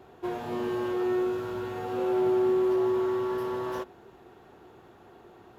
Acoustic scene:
cafe